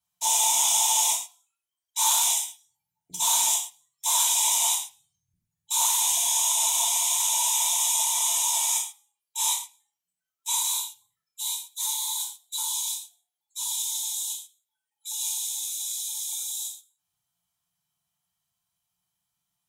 A spraying sound I made using an air freshener spray.
Recorded with a CD-R King PC Microphone and processed on Adobe Audition.
aerosol, Air, Gas, Spray